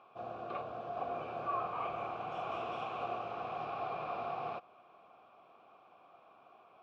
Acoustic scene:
subway